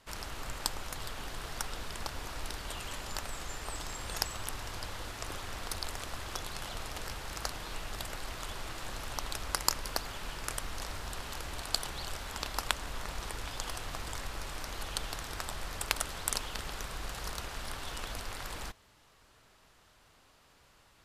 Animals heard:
Blackburnian Warbler